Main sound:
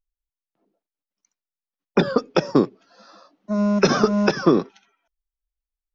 cough